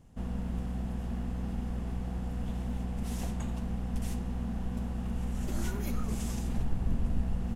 werken en traktor
construction-works, road, street-noise, traffic